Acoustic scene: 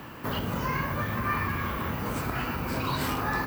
residential area